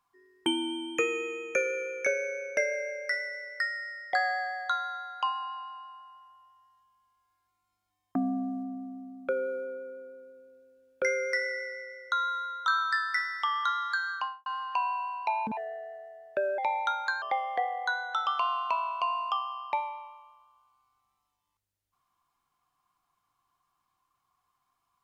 Yamaha PSS-370 - Sounds Row 4 - 03
Recordings of a Yamaha PSS-370 keyboard with built-in FM-synthesizer
FM-synthesizer, Keyboard, PSS-370, Yamaha